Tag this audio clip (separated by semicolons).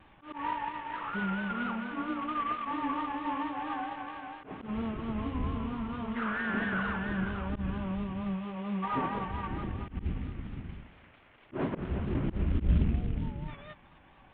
aliens; ghosts; halloween; haunting; scary; screams; spacey; spooky